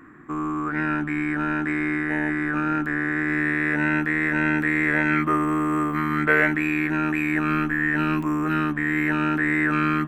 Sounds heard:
singing, human voice